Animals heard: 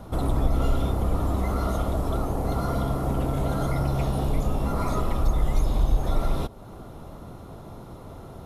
Canada Goose, Red-winged Blackbird